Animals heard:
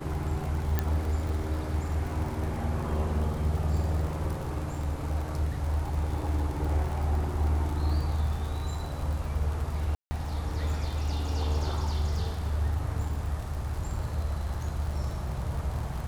Eastern Wood-Pewee, Ovenbird, unidentified bird